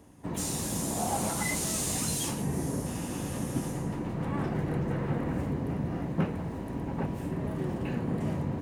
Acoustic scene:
bus